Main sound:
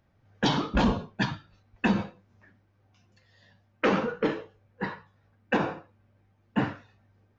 cough